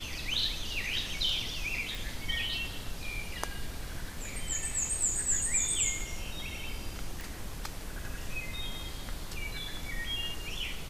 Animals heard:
Black-and-white Warbler, Black-throated Blue Warbler, Black-throated Green Warbler, Ovenbird, Rose-breasted Grosbeak, Scarlet Tanager, Wood Thrush